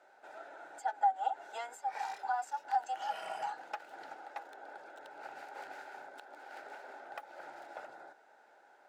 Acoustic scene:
car